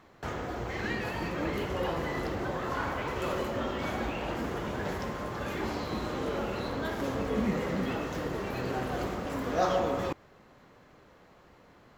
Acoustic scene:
crowded indoor